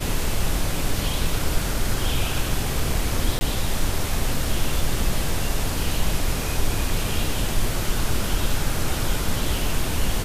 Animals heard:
Red-eyed Vireo, Tufted Titmouse